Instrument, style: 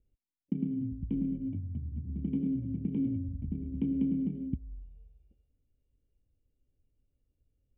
drum kit, soul